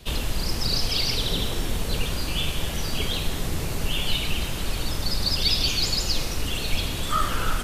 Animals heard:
American Crow, Chestnut-sided Warbler, Mourning Warbler, Red-eyed Vireo